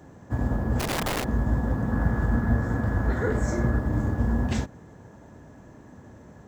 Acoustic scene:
park